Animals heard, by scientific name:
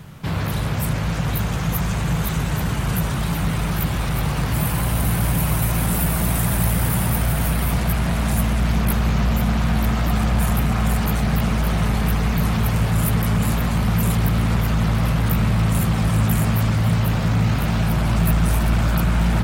Gomphocerippus rufus